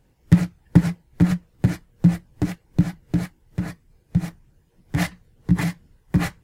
Sweeping fingers actors a wooden table recorded this with USB Blue Snowflake Microphone